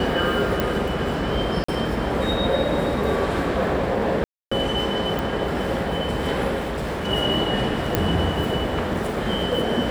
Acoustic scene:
subway station